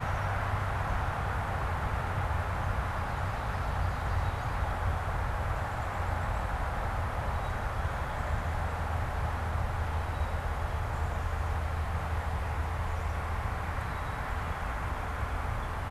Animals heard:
Black-capped Chickadee, Northern Cardinal, Ovenbird